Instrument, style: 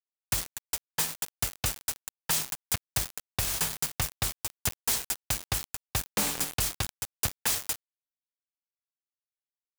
drum kit, rock